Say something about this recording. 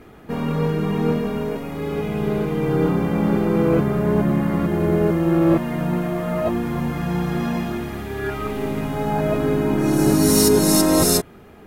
A short intro piece
Ambiance, atmosphere, intro, music, scripture, stab, synth, trippy